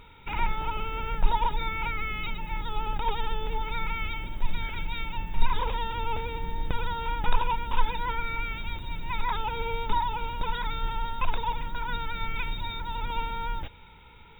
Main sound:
mosquito